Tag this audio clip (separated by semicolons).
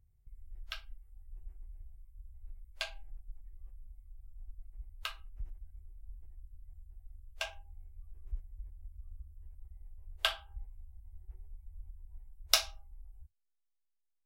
electric; hand; harsh; switch